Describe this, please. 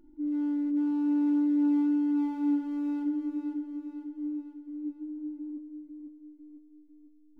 Freed-back - 11
One long note. Part of a pack of collected flute-like sounds made from speaker-mic feedback. Specifically, putting a mic into a tincan, and moving the speakers around it. Good for meditation.